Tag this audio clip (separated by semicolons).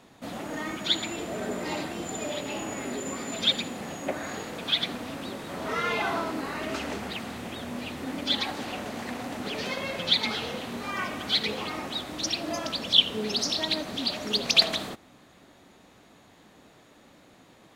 ambiance; voices; field-recording; chirps; spring